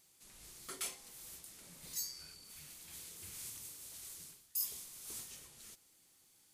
Albergue Municipal de Portomarín, 5:45AM
31/7/2011 - Second day
Peregrinos waking up and preparing silently before starting another walking day. This is another quite typical sound of Camino de Santiago. People is waking up quite early (while you still try to sleep) and making all kind of soft noises with plastic bags, zips...
This recording was made with a Zoom H4n.